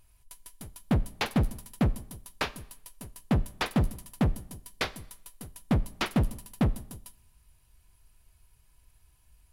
Drums loop Massive Groove 100BPM
100bpm, loop, drums